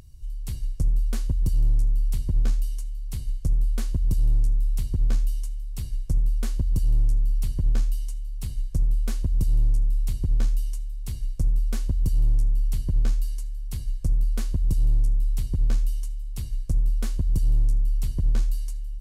sewer cap2 90bpm
dragging bassline, good groove, produced in reason......